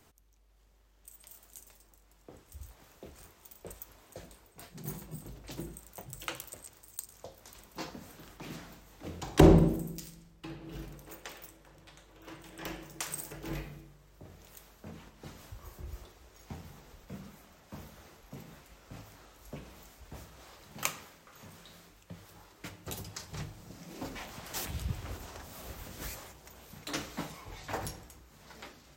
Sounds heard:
door open close, footsteps, keychain, light switch